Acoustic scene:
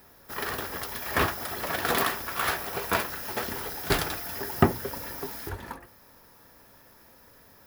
kitchen